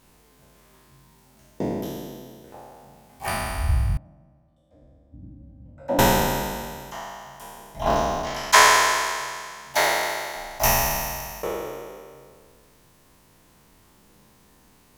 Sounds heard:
door open close, footsteps, keychain